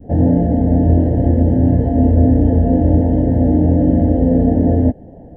LAYERS 019 - ALCHEMIC DREAM DRONE was created using Camel Audio's magnificent Alchemy Synth and Voxengo's Pristine Space convolution reverb. I used some recordings made last year (2009) during the last weekend of June when I spent the weekend with my family in the region of Beauraing in the Ardennes in Belgium. We went to listen to an open air concert of hunting horns and I was permitted to record some of this impressive concert on my Zoom H4 recorder. I loaded a short one of these recordings within Alchemy and stretched it quite a bit using the granular synthesizing method and convoluted it with Pristine Space using another recording made during that same concert. The result is a dreamscape drone. I sampled every key of the keyboard, so in total there are 128 samples in this package. Very suitable for soundtracks or installations.